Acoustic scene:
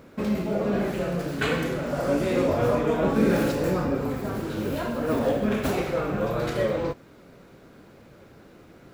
crowded indoor